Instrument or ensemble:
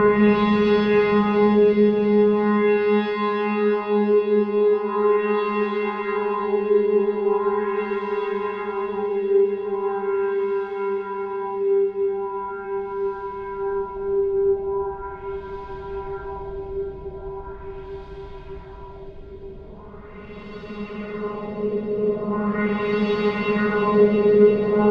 acoustic guitar